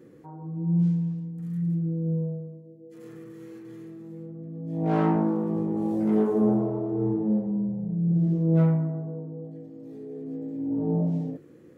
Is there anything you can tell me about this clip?
timp superball mallet 7
timpano (kettle drum) played with a superball mallet. another long take, with higher tones and scrapes. reminds me of an alphorn with feedback and the sound of rubbing balloons. (this is an acoustic recording, no effects have been added! the apparent reverb is from the drum itself, not the room)